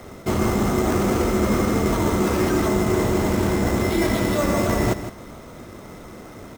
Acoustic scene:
subway station